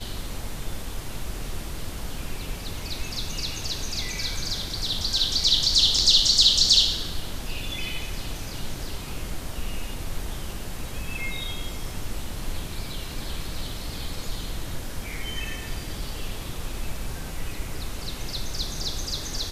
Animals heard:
American Robin, Ovenbird, Wood Thrush